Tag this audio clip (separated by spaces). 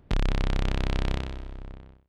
basic-waveform multisample reaktor saw